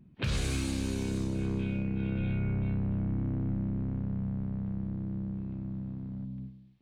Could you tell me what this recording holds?
00 C death metal guitar hit
Guitar power chord + bass + kick + cymbal hit
blackmetal, death, metal, black, guitar, bass, deathmetal, hit